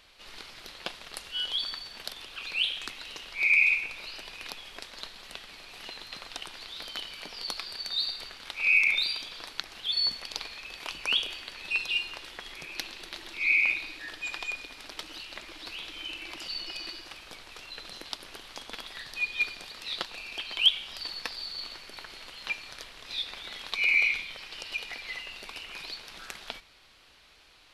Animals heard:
Apapane, Iiwi, Omao